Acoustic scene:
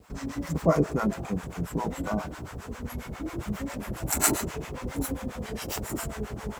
restaurant